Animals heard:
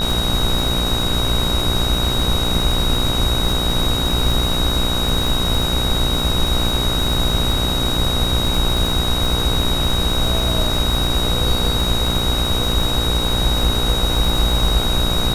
Black-throated Green Warbler, Mourning Dove